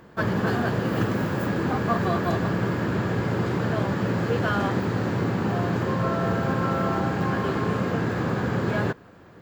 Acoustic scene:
subway